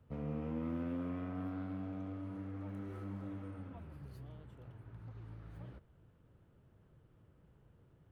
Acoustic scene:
street